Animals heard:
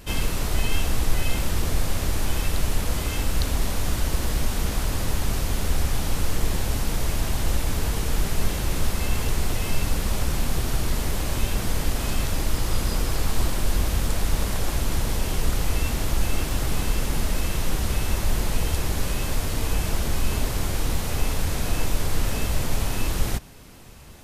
Red-breasted Nuthatch, Yellow-rumped Warbler